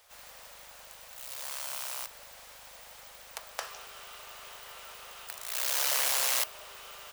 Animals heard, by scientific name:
Saga hellenica